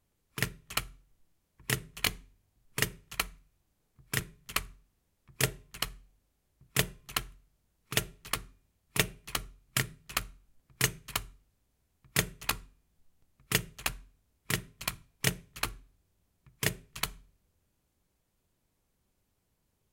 Stapler Sound
Desk, Office, Stapler, Table